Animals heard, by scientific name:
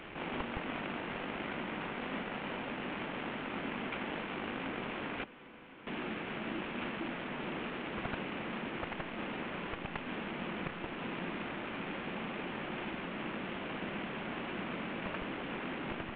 Barbitistes serricauda